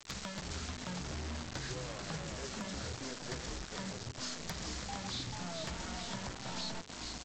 i downloaded and threw together the following samples:
as-well as, my voice, and some beat.
"what if you died everytime your brane gru?"
sorry to "drogue"? i had trouble finding you on here to thank you for your sample.
..and i forgot to put this in the remix tree, if anyone knows how to help me.
brain, remix, loop